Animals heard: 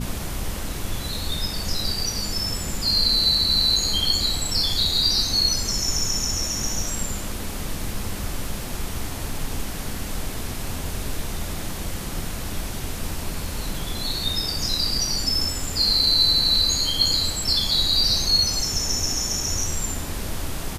Winter Wren